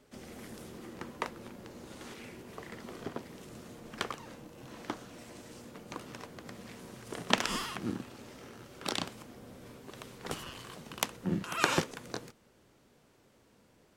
wood floor creaks